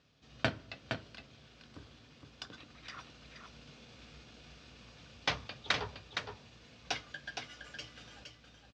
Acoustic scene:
kitchen